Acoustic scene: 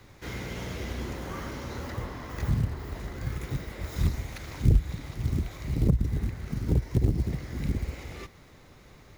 residential area